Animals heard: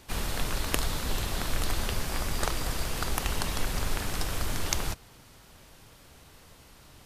Ovenbird, Yellow-rumped Warbler